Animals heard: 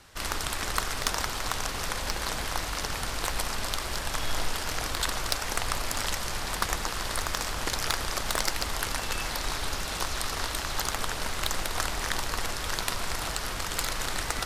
Hermit Thrush